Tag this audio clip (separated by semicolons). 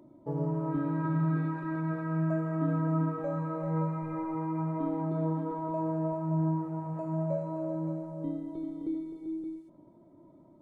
meditation; ambient; building; relaxing; meditative; trickling; relaxation; calm